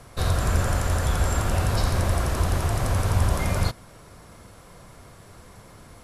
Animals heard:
Red-winged Blackbird, Song Sparrow